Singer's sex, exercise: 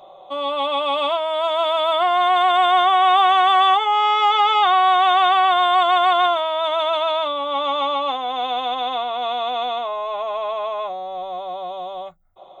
male, scales